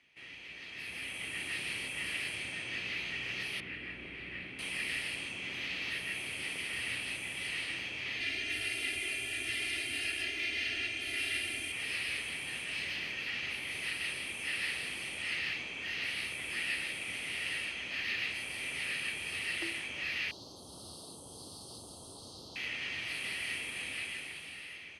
The second recording taken in the evening of August 10th 2013 in Williams, IN at the edge of the Mesic Prarie field.